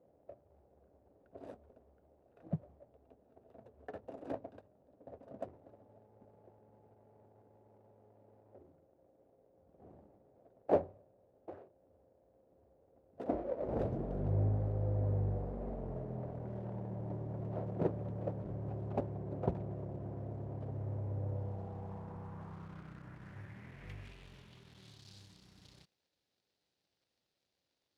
car start ignition
car being turned on, key, gear and acceleration
motor, vehicle